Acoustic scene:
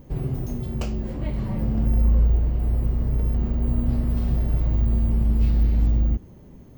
bus